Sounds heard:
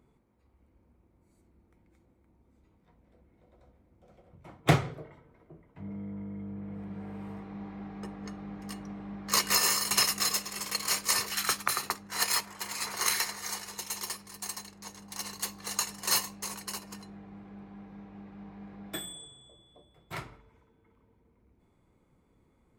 cutlery dishes, microwave